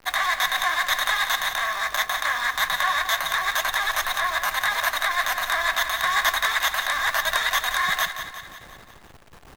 fpphone st rollclose 3
Toy phone makes squawking sound as it rolls along, recorded with mics attached to toy. Fairly consistent medium speed.
stereo, toy